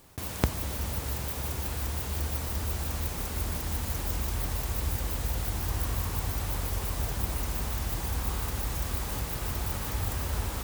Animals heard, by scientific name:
Chorthippus apricarius